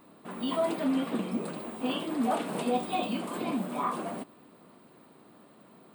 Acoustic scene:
bus